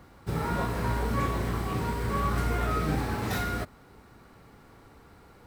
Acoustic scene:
cafe